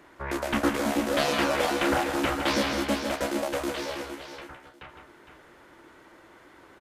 TR LOOP - 0506
goa goa-trance goatrance loop psy psy-trance psytrance trance
psy-trance, psy, goa, goatrance, goa-trance, loop, psytrance, trance